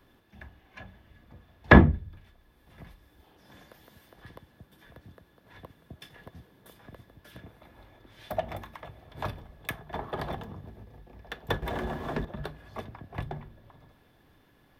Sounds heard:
footsteps, wardrobe drawer open close, window open close